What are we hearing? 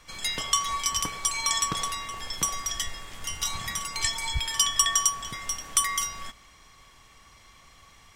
horse's bell
This sound is recorded in the Altai mountains in the parking lot of horses. On the neck of horse bells. It helps to find them.
Used 2-ch surround. Naturally reverberation and delay from mountains!
field-recording, horses, mountains